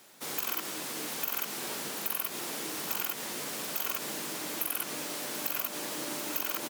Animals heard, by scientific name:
Pachytrachis gracilis